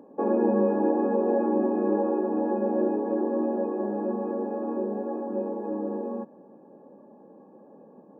yolk bangin FFT
Spectral synth chord made with SunVox's SpectraVoice + Reverb.
additive, ambient, atmospheric, calm, chill, chord, cool, digital, dreamy, electronic, ethereal, fft, glow, long-reverb-tail, lush, magic, mystical, pad, pretty, spectral, synth, warm, wash